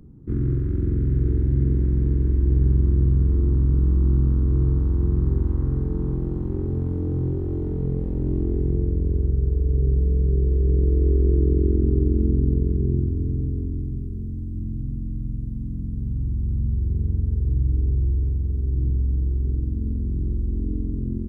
One note created with the "Dronos" VST
Effect: Reverb
ambient, atmospheric, bass, cavern, cavernous, deep, effect, fx, loop, odds, sound, soundscape, sub, subwoofer